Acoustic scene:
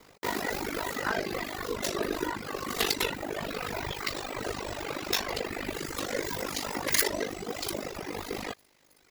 crowded indoor